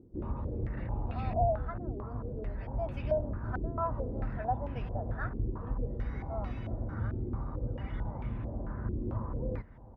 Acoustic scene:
car